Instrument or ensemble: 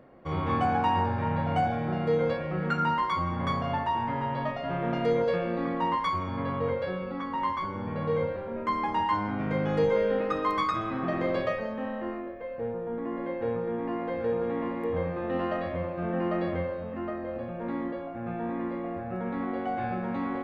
solo piano